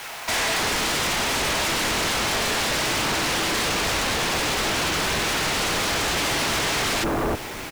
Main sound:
fan